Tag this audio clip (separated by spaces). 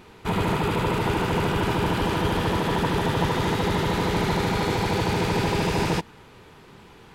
ambient artificial blast drone game long noise rocket space